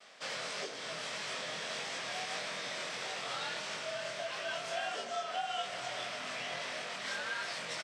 Tangier-street workers
Typical daytime street activity nearby Tangier seashore area.
Zoom H2
Tangier, Morocco - january 2011
Tangier, yell, street, Morocco, tools, field-recording, industry, spoken-words